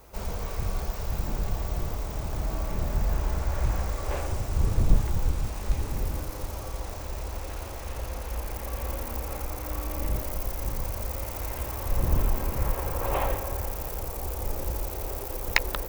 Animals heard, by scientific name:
Conocephalus fuscus